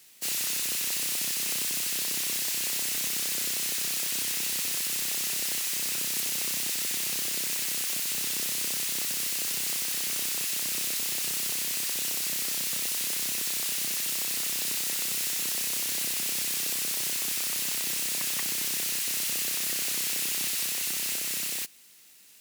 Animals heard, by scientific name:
Leptophyes punctatissima